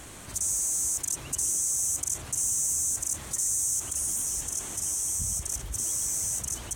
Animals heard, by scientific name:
Atrapsalta corticina